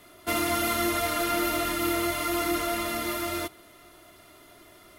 Melodie Anfang 2
Melodie voice synth space sadness
Melody, venus, mekur